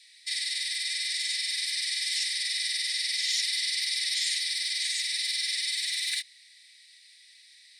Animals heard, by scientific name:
Psaltoda harrisii